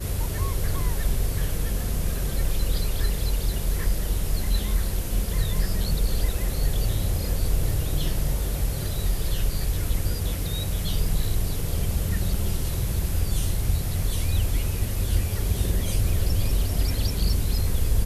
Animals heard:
Erckel's Francolin, Eurasian Skylark, Hawaii Amakihi